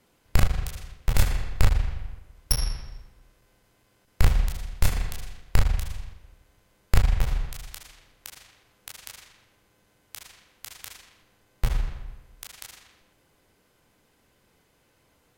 Photon guns 3
This time you are in the enemy spacecraft. You can hear how the photon shots hit the metal body, sound variation depending how far from the hit you are.
aliens, photons, Space, spacecrafts, spacewar, weaons